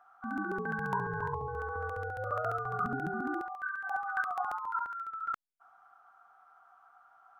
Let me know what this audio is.
Made from a molecular model of Alprazolam with image synth.